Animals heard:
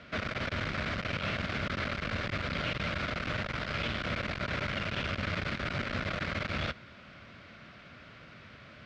Red-eyed Vireo